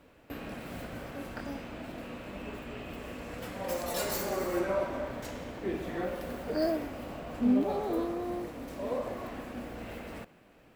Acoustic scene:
subway station